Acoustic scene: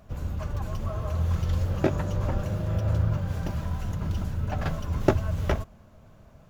car